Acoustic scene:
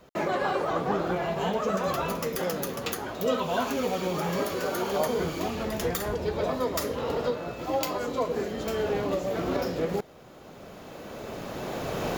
cafe